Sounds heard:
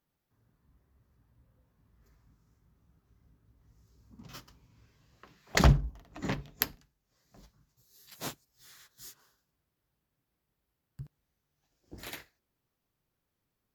window open close